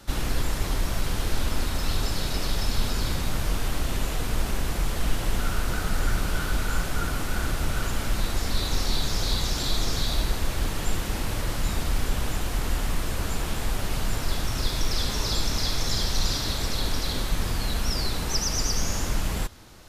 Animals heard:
American Crow, Black-throated Blue Warbler, Ovenbird